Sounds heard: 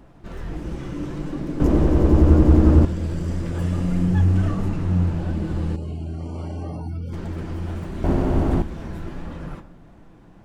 car passing by, car, motor vehicle (road), vehicle